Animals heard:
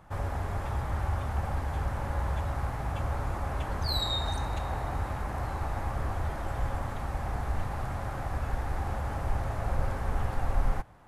Red-winged Blackbird